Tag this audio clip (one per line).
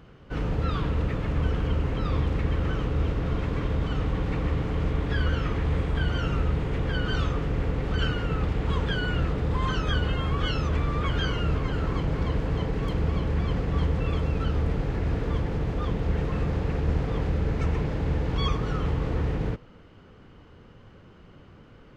field-recording
flickr
harbour
ijmuiden
netherlands
northsea
seagulls
ship
ships